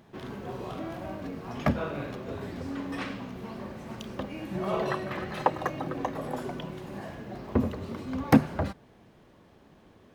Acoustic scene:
crowded indoor